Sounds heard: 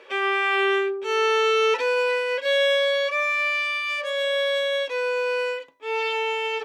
bowed string instrument, musical instrument, music